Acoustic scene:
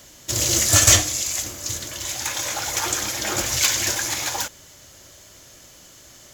kitchen